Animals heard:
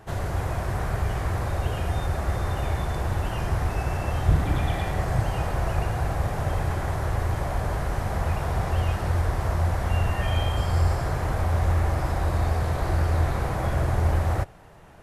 American Robin, Wood Thrush, unidentified bird